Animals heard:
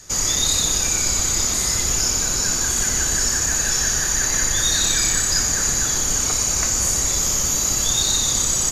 Buff-throated Woodcreeper, Hauxwell's Thrush, Long-winged Antwren, Piratic Flycatcher